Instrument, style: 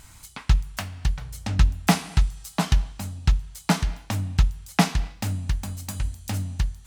drum kit, afrocuban